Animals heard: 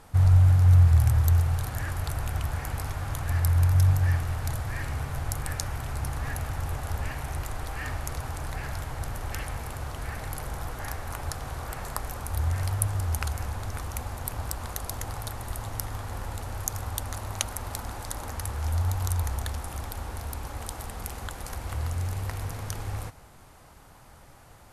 Mallard